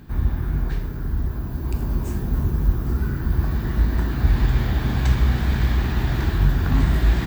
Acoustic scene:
residential area